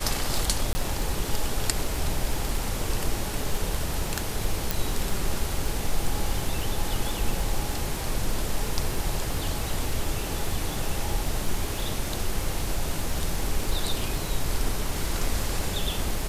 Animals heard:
Purple Finch, Red-eyed Vireo